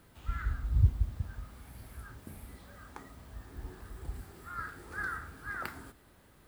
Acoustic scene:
park